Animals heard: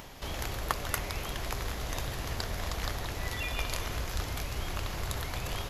Northern Cardinal, Wood Thrush